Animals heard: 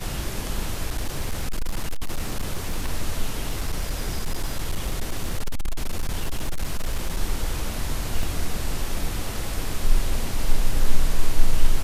Yellow-rumped Warbler